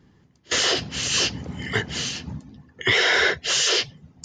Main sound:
sniff